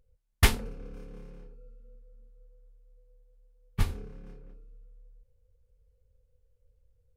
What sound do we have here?
Stuck a ZoomZH1 in an oven, slowly opened and closed it and then closed it and hit it several times. Denoised with iZotope RX.